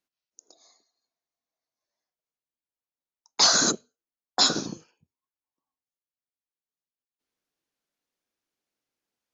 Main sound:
cough